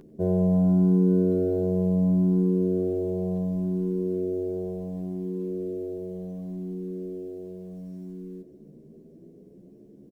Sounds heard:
piano, keyboard (musical), musical instrument, music